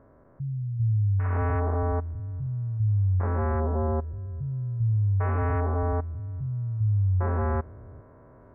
similar to sytrus1 but it has a tune
deep, digital, electronic, experimental, fx, horror, sample, sound-effect, space